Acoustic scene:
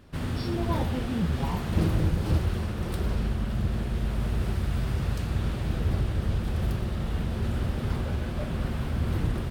bus